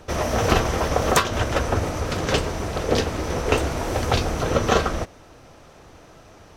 moving floor escalator mechanical close3
floor, close, moving